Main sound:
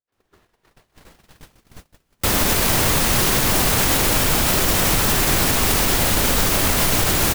waves